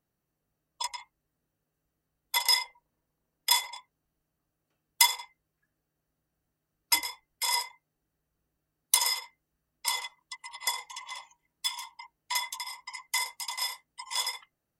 forks in a bowl in a sink
Sound of a fork in a bowl, though it was interesting. Recorded with a Sony IC Recorder and processed in FL Studio's Edison sound editor.
bowl, dishes, fork, sony-ic-recorder